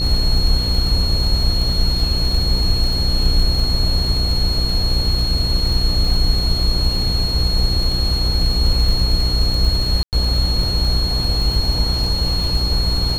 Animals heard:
Black-throated Green Warbler, Purple Finch, Red-eyed Vireo